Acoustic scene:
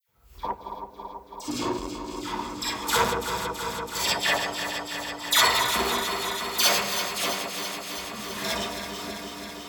kitchen